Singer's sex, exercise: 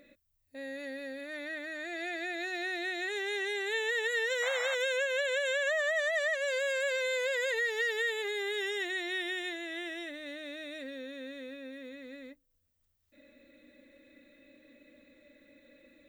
female, scales